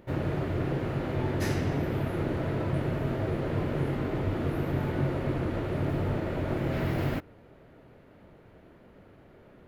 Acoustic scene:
elevator